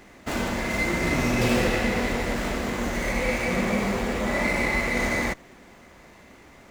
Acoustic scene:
subway station